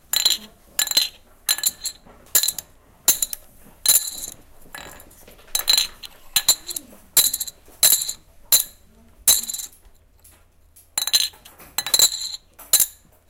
dropping lids 1
dropping lids on a table.
drop, lids, plastic